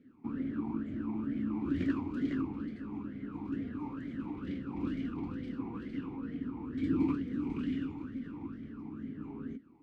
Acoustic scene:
bus